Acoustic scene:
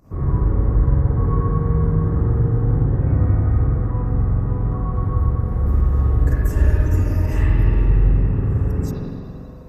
car